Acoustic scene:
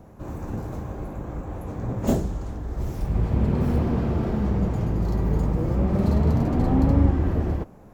bus